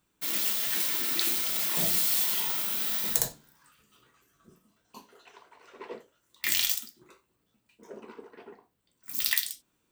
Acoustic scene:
restroom